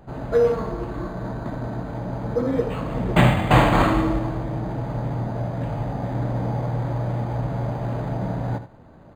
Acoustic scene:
elevator